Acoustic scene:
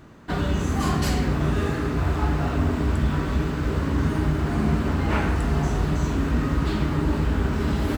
restaurant